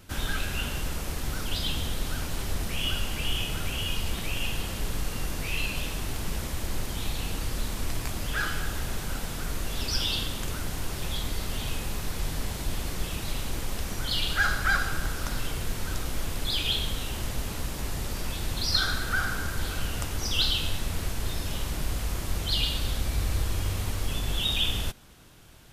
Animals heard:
American Crow, Great Crested Flycatcher, Hermit Thrush, Red-eyed Vireo